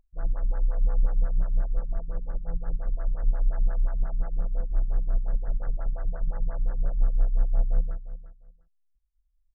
Corentin ANDRÉ SpacePodThrusters OLD
This is an old version, non loopable and was, until now, not licensed properly.
You can find the loopable version under the same name : SpacePodThrusters
Sound designed for a small spaceship in a cartoon.
All processed via VSTi.s and FXs.
Made on 11/05/2018 in Reaper 5.
Have fun !
drive, engine, future, futuristic, fx, machine, motor, sci-fi, scifi, space, spaceship, thrusters, vehicle